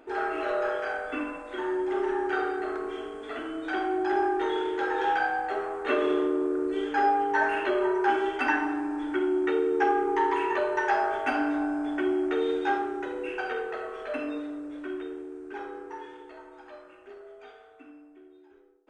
Slow music box
horizontal-localization, sound-localization, out-of-head-localization, dummy-head, front-back-localization, test, 3D, binaural, localization, binaural-imaging, headphones